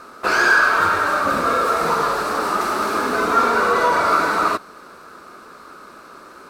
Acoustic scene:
crowded indoor